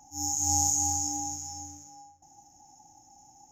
light-beam-1
Sounds used in the game "Unknown Invaders".
alien, space, ship